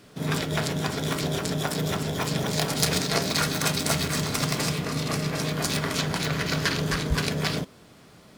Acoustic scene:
restroom